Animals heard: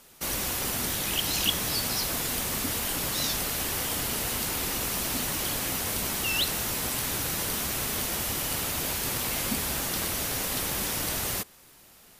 Eastern Violet-backed Sunbird, Red-backed Scrub-Robin